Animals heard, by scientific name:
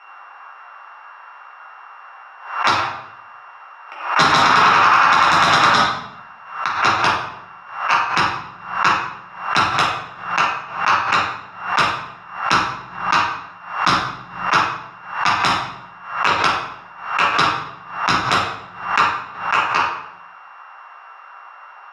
Phaneroptera falcata